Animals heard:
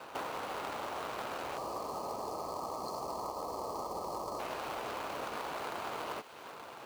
Red-eyed Vireo